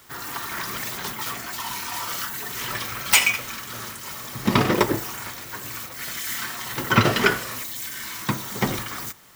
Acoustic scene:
kitchen